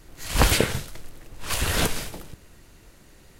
cloth fold
Just opening and closing a bag.
cloth, clothes, fabric, fold, folding